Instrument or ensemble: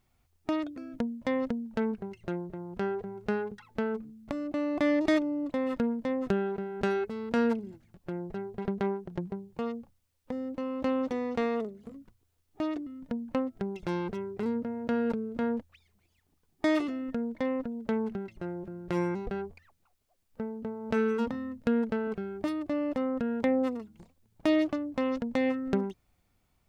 acoustic guitar